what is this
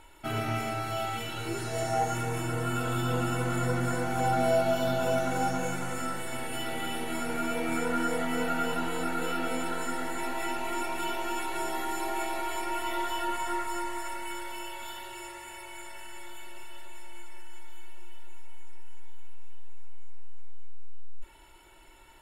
far 2 imeasurable
Follow the sound and you come at the beginning of the universe.
Made with Grain Science app, edited with WavePad.